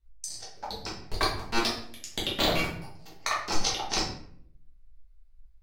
clicks and pops 7
A strange glitch "beat" with lots of clicks and pops and buzzes and bleeps. Created by taking some clicks and pops from the recording of the baby sample pack I posted, sequencing them in Reason, exporting the loop into Argeïphontes Lyre and recording the output of that live using Wire Tap. I then cut out the unusable parts with Spark XL and this is part of the remainder.
beat, beats, click, clicks, glitch, glitches, granular, idm, noise, pop, pops